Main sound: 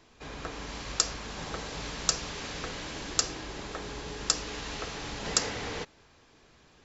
valve